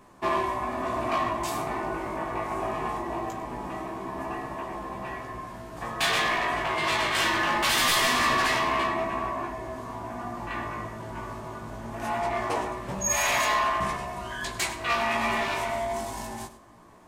A field recording of an old metal turning door at a bicycle garage in Eindhoven.
Recorded in 2001 with a minidisk recorder (thanks to Thijs van Gerwen) and a simple microphone. The results are quite disturbing though!
loud, horror, resonance, field-recording, metal-door